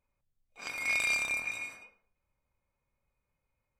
spinning j&b bottle
Spinning Glass bottle on wood.
spinning, turning, twisting, OWI